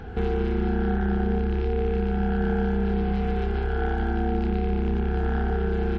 Sound of a teleportation device. This sound was created using my modular synth, more specifically a Black Wavetable VCO from Erica Synth and an Mutable Instruments Clouds. Going through a Focusrite Scarlet 2i4 and finally, through Pro Tools
artificial, electromechanics, machine, science-fiction, sci-fi, sfx, teleporter